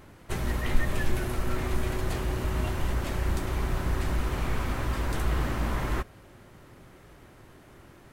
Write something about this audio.
SoundScape0720night
This sound is recorded at the road of Fukuoka in Japan. The sound of the car, motorcycle, bicycle and so on are included.
car, bicycle, field-recording, road, motorcycle